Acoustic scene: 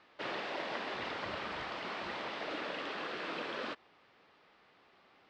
park